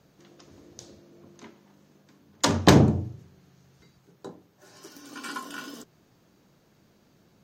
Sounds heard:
door open close, running water